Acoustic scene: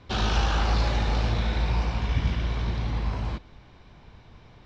street